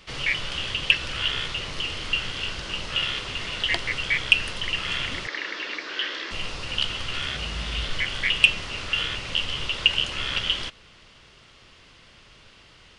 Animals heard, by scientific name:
Boana bischoffi, Leptodactylus latrans, Scinax perereca, Sphaenorhynchus surdus